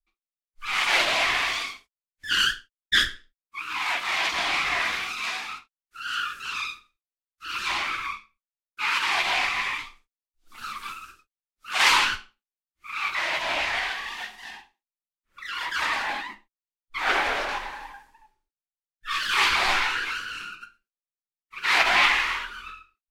Screeching Tyres
A sequence of 16 tyre squeals that might be a useful accompaniment in a car chase scene. Each of the squeals is separated by some silence so should be easy to edit. All of the squeals go from right to left; just flip the channels if you need the opposite. If you need mono, mix the two channels together, there shouldn't be any phase cancellation issues.
These have actually been created by dragging a rubber hot water bottle over a tiled floor - this is an old Foley trick.
Recorded using a pair of Sennheiser MKH 8040s in XY configuration.
car-chase, screeching-tires, screeching-tyres, squealing, squealing-tyres, tires